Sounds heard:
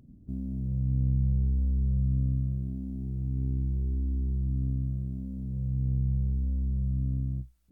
keyboard (musical), musical instrument, music